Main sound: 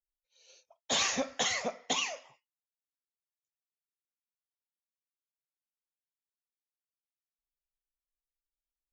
cough